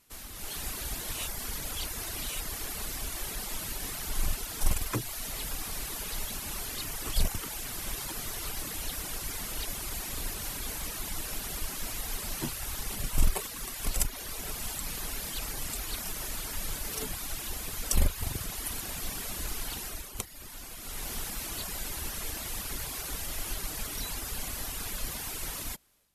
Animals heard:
House Finch